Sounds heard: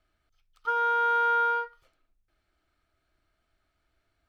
wind instrument and woodwind instrument, musical instrument, music